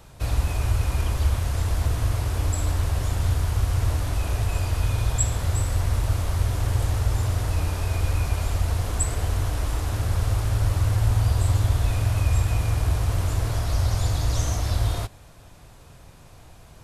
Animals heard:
Tufted Titmouse, unidentified bird